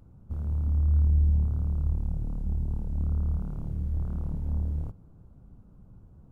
This drone is pitched in the key of D. It has a dark, burbling tone and a hint of wind/sea noise. It was recorded in Reaper using Synclavier V and Modular V software instruments by Arturia.
Ambient, Atmosphere, Horror, Scifi